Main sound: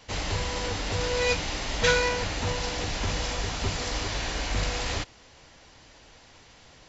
slide rail